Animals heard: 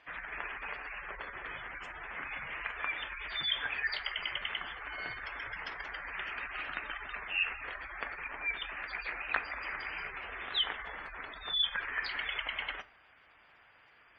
Apapane, Hawaii Elepaio, Iiwi